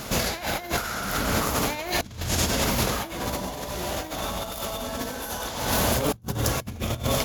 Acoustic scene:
crowded indoor